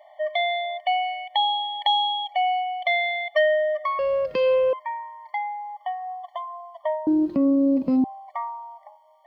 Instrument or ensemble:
electric guitar